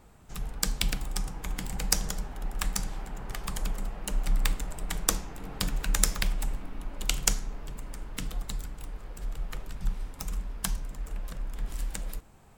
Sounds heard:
keyboard typing